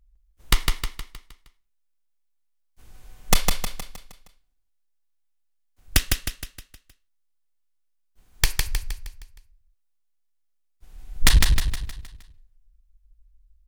Various slaps, subtle